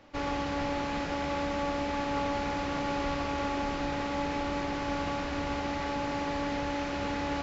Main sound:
fan